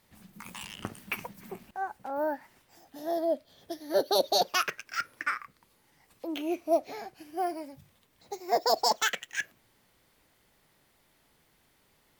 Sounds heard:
laughter, human voice